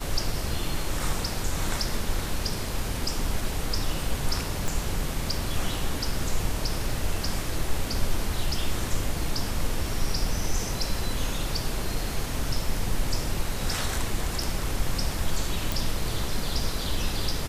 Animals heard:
Black-throated Green Warbler, Ovenbird